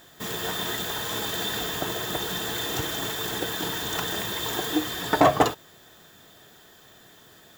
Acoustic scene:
kitchen